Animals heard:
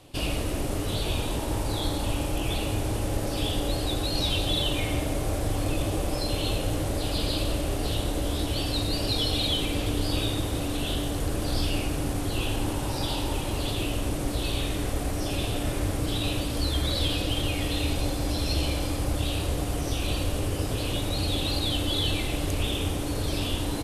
Red-eyed Vireo, Veery